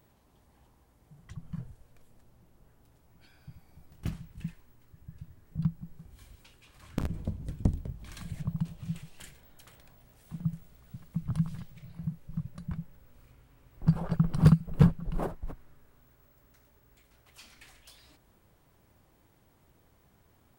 Snippet 2 of the USB mic stand banging around during setup on stealth recording recorded straight to laptop.